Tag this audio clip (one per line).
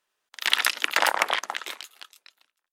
Drop
Falling
Foley
Impact
Rocks
Stones